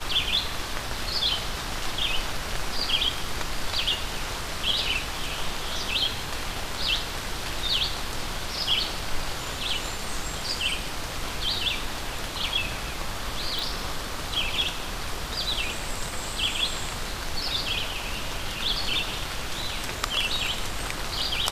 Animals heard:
Black-and-white Warbler, Blackburnian Warbler, Red-eyed Vireo, Scarlet Tanager